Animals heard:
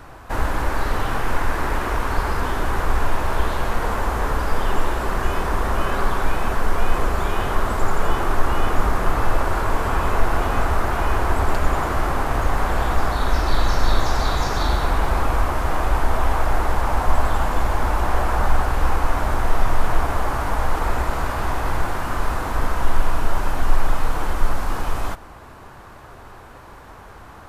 Black-capped Chickadee, Ovenbird, Red-breasted Nuthatch, Red-eyed Vireo